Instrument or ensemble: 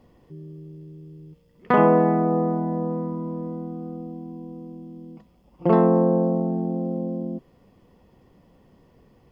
electric guitar